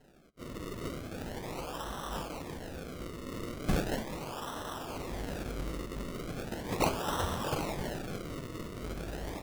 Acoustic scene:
park